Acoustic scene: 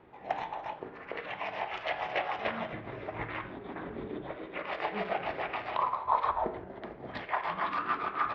restroom